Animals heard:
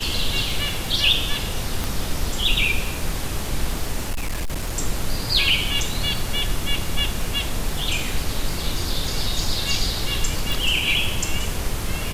Eastern Wood pewee, Ovenbird, Red-breasted Nuthatch, Red-eyed Vireo, Veery